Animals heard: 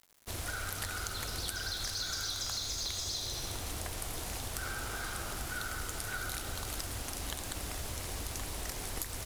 American Crow, Ovenbird